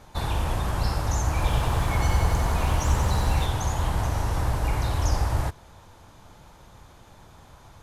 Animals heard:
Gray Catbird